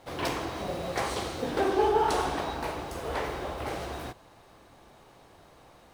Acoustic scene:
subway station